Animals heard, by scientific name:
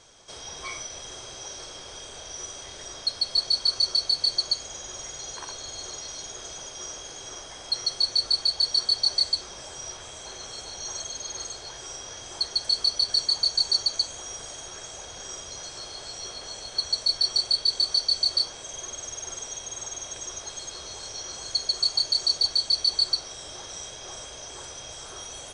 Boana albomarginata, Leptodactylus notoaktites